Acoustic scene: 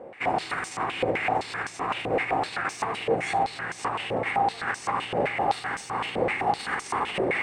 subway